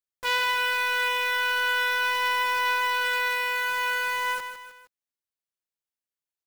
Part of the Good-sounds dataset of monophonic instrumental sounds.
instrument::trumpet
note::B
octave::4
midi note::59
tuning reference::440
good-sounds-id::1031
dynamic_level::mf